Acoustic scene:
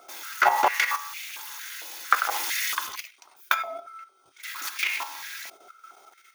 kitchen